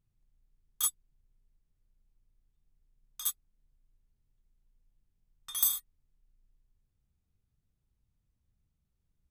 SHOT GLASS CLANKS
-Shot glass clanking and striking
clank, clanking, clanks, cup, glass, hit, hits, hitting, mug, shot, strike, strikes, striking